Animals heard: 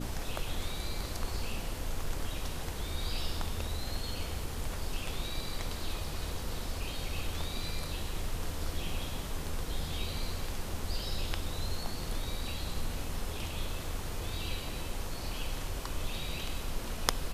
Eastern Wood pewee, Hermit Thrush, Red-eyed Vireo